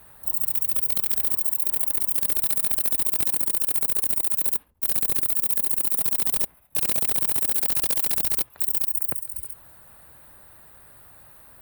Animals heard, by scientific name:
Tettigonia viridissima